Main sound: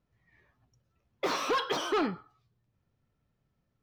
cough